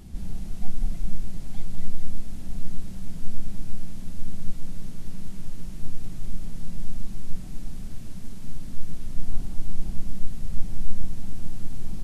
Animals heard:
Hawaiian Petrel